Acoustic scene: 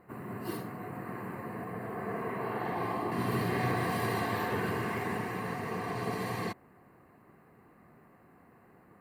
street